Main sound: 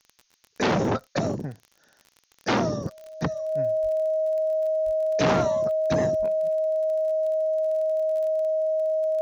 cough